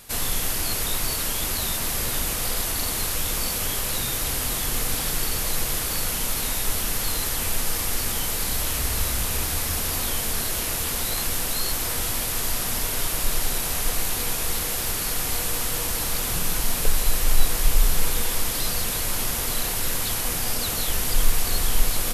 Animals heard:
Eurasian Skylark, Hawaii Amakihi